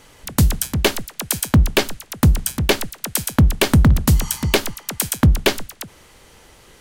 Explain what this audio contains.
Electro Fab 003
Produced for music as main beat.
drum, electro, industrial, loops